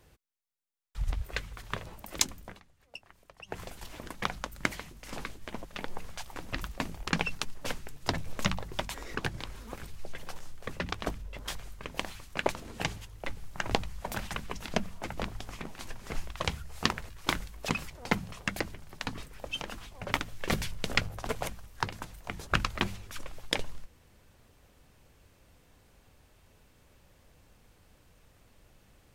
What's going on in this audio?
Pessoas trotando
Boom e Neumann
Gravado para a disciplina de Captação e Edição de Áudio do curso Rádio, TV e Internet, Universidade Anhembi Morumbi. São Paulo-SP. Brasil.
footstep, foot, step